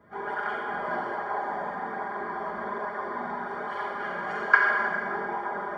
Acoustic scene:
street